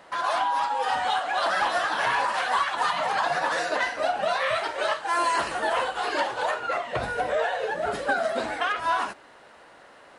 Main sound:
laughter